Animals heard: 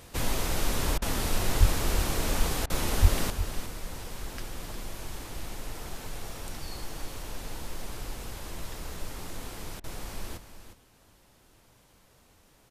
Black-throated Green Warbler